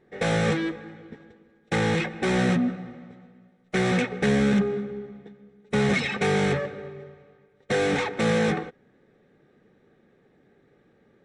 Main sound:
guitar